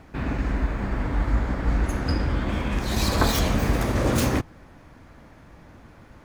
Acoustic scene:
elevator